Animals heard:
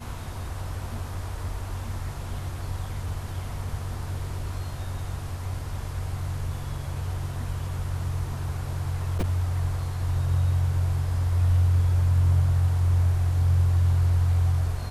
Black-capped Chickadee